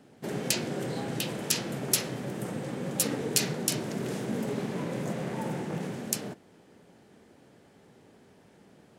20091217.13.metal.knocking
knocking softly with a key on a big metal sculpture. Recorded in Seville (Plaza Nueva) during the filming of the documentary 'El caracol y el laberinto' (The Snail and the labyrinth), directed by Wilson Osorio for Minimal Films. Shure WL183 capsules, Fel preamp, Olympus LS10 recorder.
ambiance, city, field-recording, metal, seville